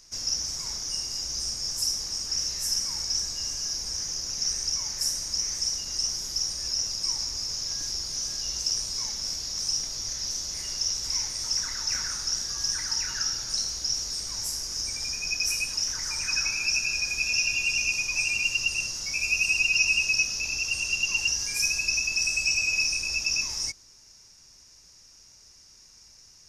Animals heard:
Barred Forest-Falcon, Gray Antbird, Screaming Piha, Thrush-like Wren, unidentified bird